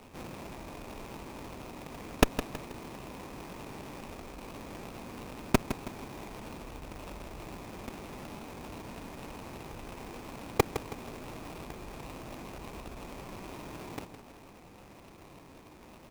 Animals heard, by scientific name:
Poecilimon ornatus